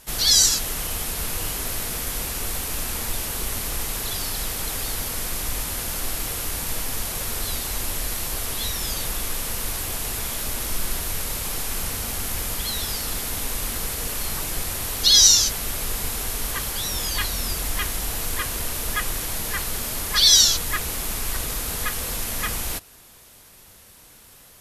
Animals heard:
Erckel's Francolin, Hawaii Amakihi